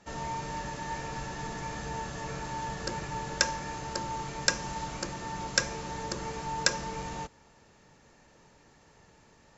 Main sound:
valve